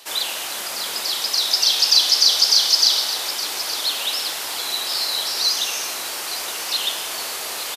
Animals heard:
Black-throated Blue Warbler, Ovenbird, Red-eyed Vireo